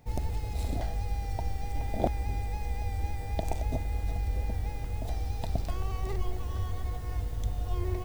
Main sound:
mosquito